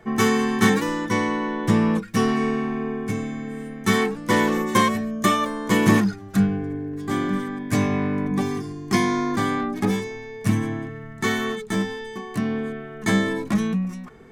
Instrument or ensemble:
acoustic guitar